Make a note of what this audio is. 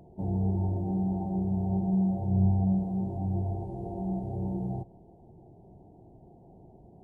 relaxation music #28
Relaxation Music for multiple purposes created by using a synthesizer and recorded with Magix studio.
ambience, relaxation, atmosphere, music, synth